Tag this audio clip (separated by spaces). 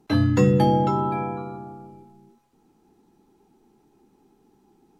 detective horror horror-effects horror-fx reasoning Suspicion